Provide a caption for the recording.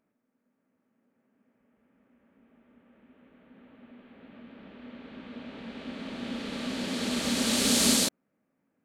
snr whoosh 01 16bitmono
A buildup Whoosh!
fx, effect, buildup, sfx, whoosh